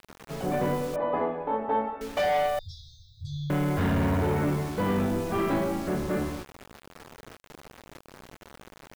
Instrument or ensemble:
solo piano